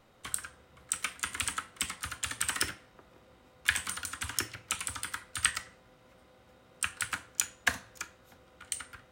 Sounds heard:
keyboard typing